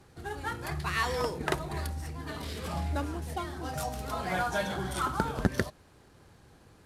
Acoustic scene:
crowded indoor